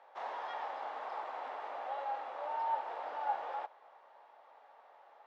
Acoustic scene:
residential area